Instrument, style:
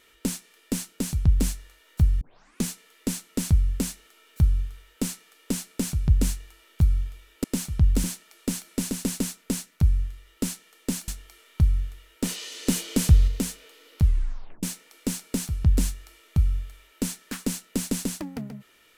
drum kit, rock